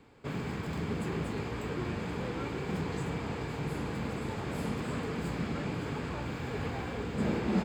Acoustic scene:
subway